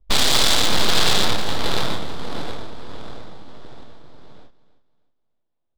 Noisy "tsch" sound run through delay.